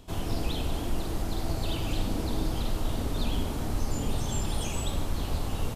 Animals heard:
Blackburnian Warbler, Ovenbird, Red-eyed Vireo